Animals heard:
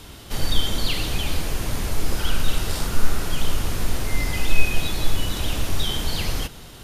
Hermit Thrush, Red-eyed Vireo